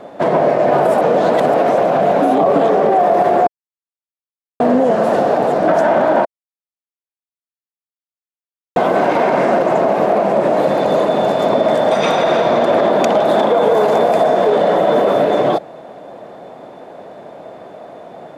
Public Space big
recorded in a large inside space with lots of echoing chatter
open, talk, ambience, chatter, people, caf, field-recording, chatting, food, talking, ambiance, hospital, crowd, soundscape, general-noise, space